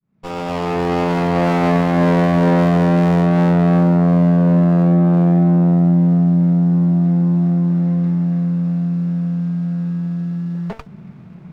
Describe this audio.
Two octaves of guitar power chords from an Orange MicroCrush miniature guitar amp. There are two takes for each octave's chord.
amp, chords, distortion, guitar, miniamp, power-chords